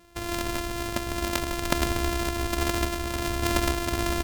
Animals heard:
Black-capped Chickadee, Wood Thrush